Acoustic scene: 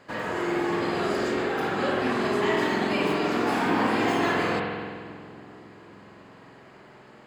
restaurant